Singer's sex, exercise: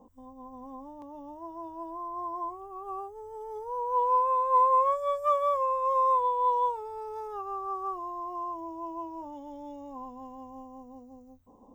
male, scales